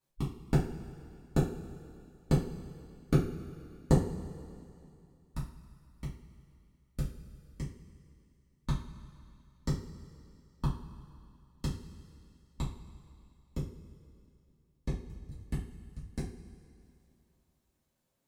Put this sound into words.
Soda Bottle 001
Mucking about with an empty 500ml plastic soda bottle of well known brand. I have long been intrigued by the breadth of sounds available, and decided to record a little. I AM NOT A DRUMMER, so don't expect any usable loops. While I took hardly any care, the recording seems clean enough and the strikes separate enough to sample. Some EQ and processing will go a long way; better still get inspired and record your own empty bottle!
drum, percussion, soda-bottle